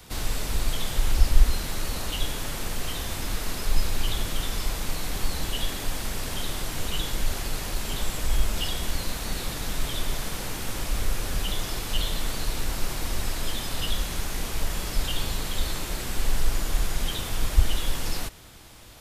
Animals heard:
Golden-crowned Kinglet, Mountain Chickadee, Western Tanager, Yellow-rumped Warbler